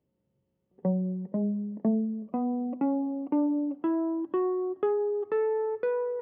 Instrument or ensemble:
electric guitar